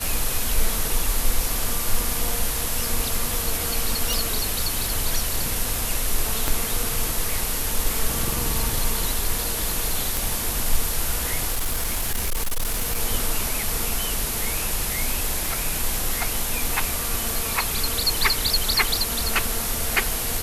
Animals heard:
Erckel's Francolin, Hawaii Amakihi, Red-billed Leiothrix